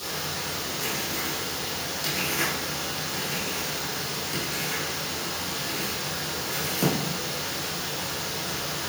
pencil sharpener
Sharpening a pencil with a hand sharpener.
sharpener, writing